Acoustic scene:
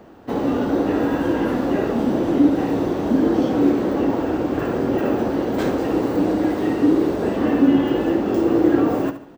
subway station